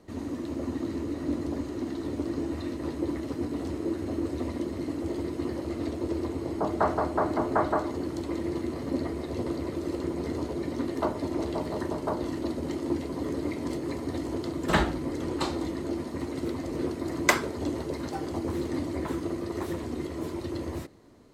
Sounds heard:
coffee machine, door open close, footsteps